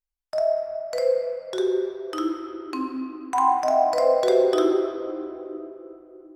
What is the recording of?
Made use of GAMEDRIX' marimba pack.